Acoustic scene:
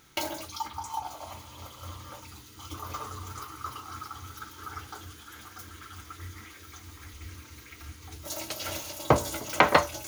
kitchen